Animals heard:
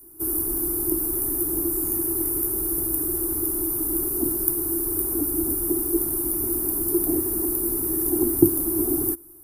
African Emerald Cuckoo